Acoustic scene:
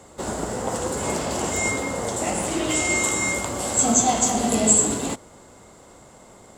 subway station